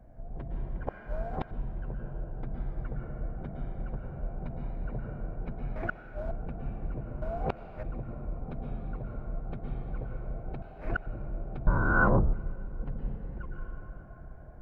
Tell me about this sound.
Windshield Wiper In Car
Windshield wipers wiping car windows. From the inside of a car, quite muffled.
Recorded with Edirol R-1 & Sennheiser e185S.
car, glass, inside, motion, muffled, rubber, sweep, sweeping, sweeps, wiper, wiping